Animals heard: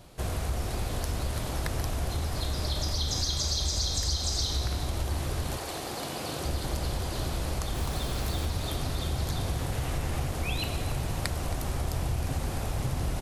Great Crested Flycatcher, Ovenbird